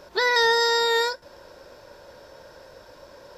vocal party favor
I made this sound during a let's play, and it sounded like a party favor.
favor, party, voice